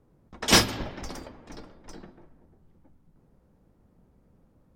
Door Shut Near
A door sound effect recorded for Intermediate Sound 2017.
Recording Credit (Last Name): Winner